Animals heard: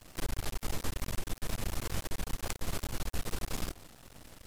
Black-throated Green Warbler